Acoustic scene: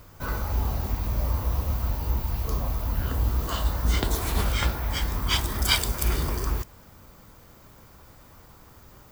park